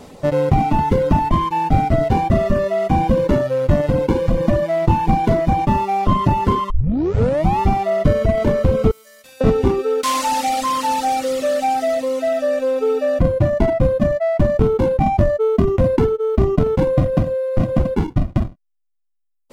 Pixel Song #19
Loop, Music, Pixel